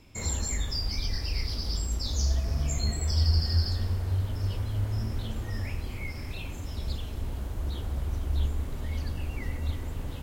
Around six in the morning of the twentysecond of may 2007 the first streetcar of that day is leaving. Accompanied by blackbirds, sparrows, a northern wren and other birds ass well as a scooter, a car and other urban things that make noise during the early morning. Recorded with an Edirol R09
traffic, street, field-recording, street-noise, nature